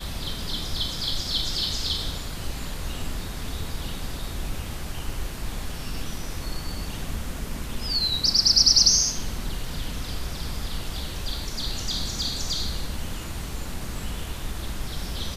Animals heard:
Black-throated Blue Warbler, Black-throated Green Warbler, Blackburnian Warbler, Ovenbird, Red-eyed Vireo